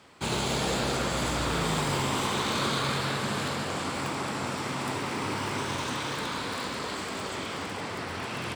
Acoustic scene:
street